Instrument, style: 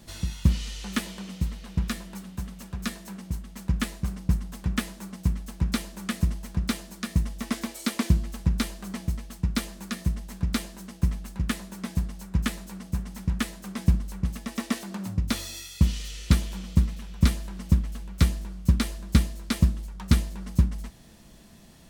drum kit, rock